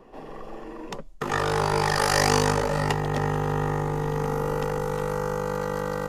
Coffee Machine Capsules
bar, cafe, coffee, coffee-machine, espresso, home, kitchen, machine, nespresso, restaurant